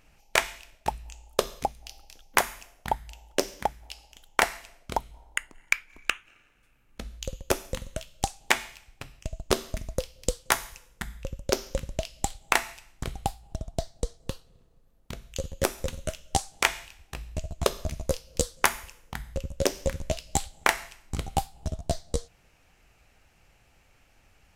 Body percussion rhythm made by lips, torax, snap fingers, thighs, mute and bright palms, palm on the cheek and click tongue. Recorded with RODE NT1-A condenser microphone.